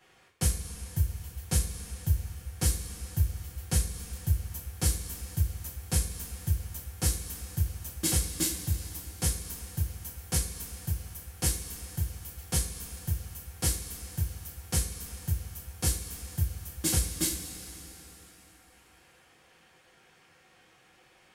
109 bpm 70s style drum loop
here's a custom drum loop from some handpicked and mixed down drums that I made.
drum, loops, 70s